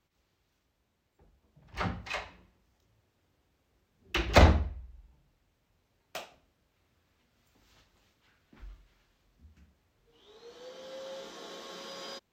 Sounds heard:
door open close, footsteps, light switch, vacuum cleaner